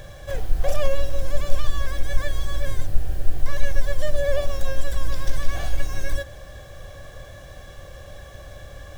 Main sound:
mosquito